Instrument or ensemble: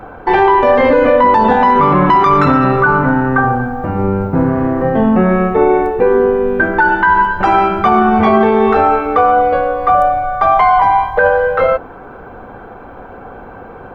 solo piano